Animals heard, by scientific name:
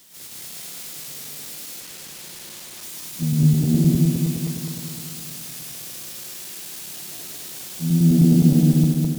Callicrania ramburii